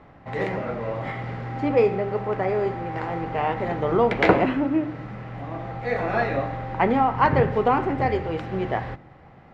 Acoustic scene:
cafe